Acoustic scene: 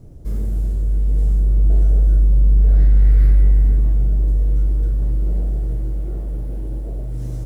elevator